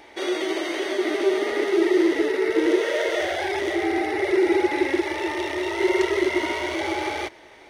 This is the sound of a multi-tracked circuit bent toy piano.
Listen. Download. Enjoy.